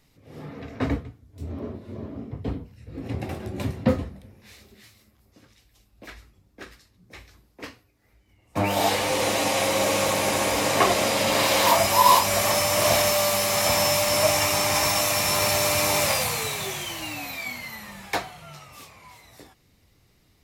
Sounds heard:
footsteps, vacuum cleaner, wardrobe drawer open close